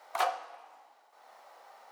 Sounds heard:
microwave oven, domestic sounds and home sounds